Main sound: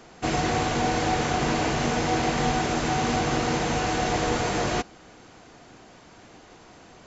fan